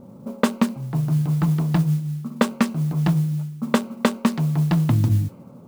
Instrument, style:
drum kit, neworleans